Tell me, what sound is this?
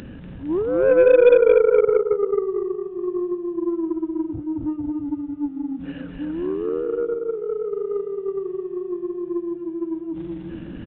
eerie sound that defies explanation